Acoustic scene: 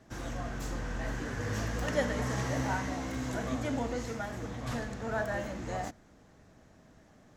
restaurant